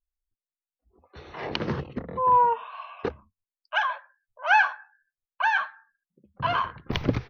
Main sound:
sigh